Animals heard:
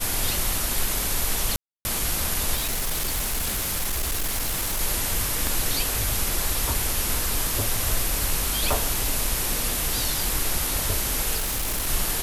Hawaii Amakihi, House Finch